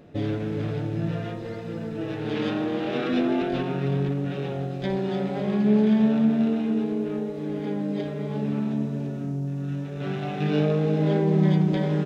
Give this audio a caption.
two tracks of guitar sliding sounds, with lots of panning. I was looking for a 'drunk in bed' effect